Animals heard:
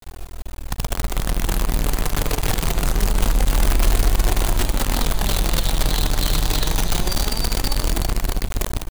Black-throated Green Warbler, Ovenbird